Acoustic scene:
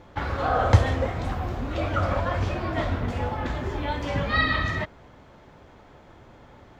residential area